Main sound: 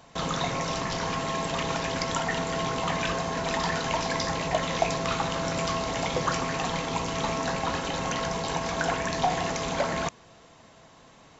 pump